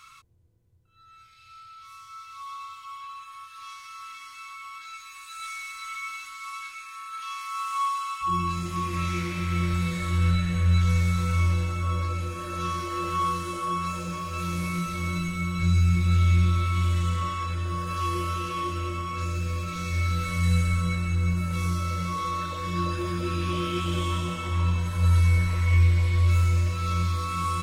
F Lydian drone segue into sea-chantey-ish melody.
ambient, film-score, maritime